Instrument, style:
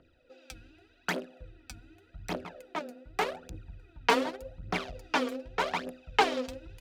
drum kit, rock